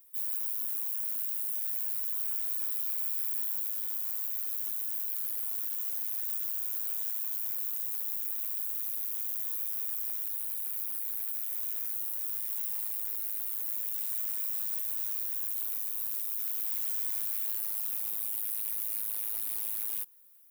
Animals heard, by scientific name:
Roeseliana ambitiosa